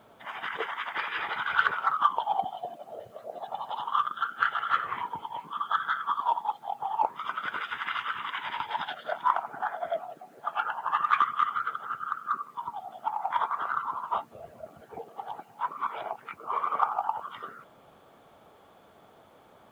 Classic Bathroom Sequence
Your classic 'roommate in bathroom' sequence heard in cartoons and comedies. Cheers!
bathroom, classic, clich, cliche, sequence